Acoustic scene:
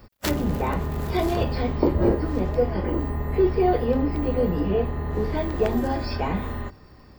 bus